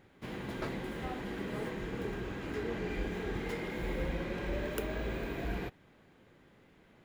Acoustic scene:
subway